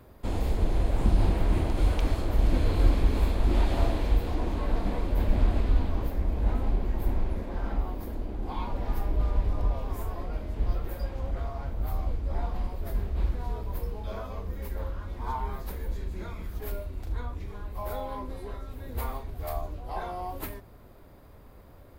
Field recording in New York subway: doowop singers pass by, then you hear the doors closing and the train departing.
singing, subway, ambience